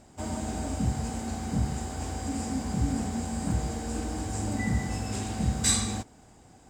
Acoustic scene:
cafe